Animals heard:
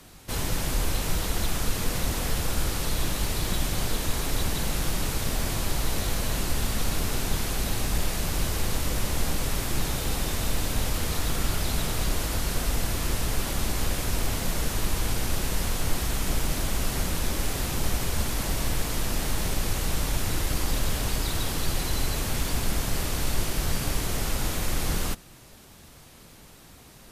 Common Yellowthroat, Red Crossbill, Winter Wren